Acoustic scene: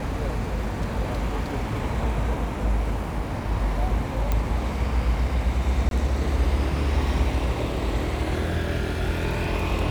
street